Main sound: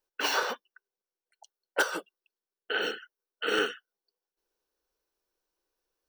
throat clearing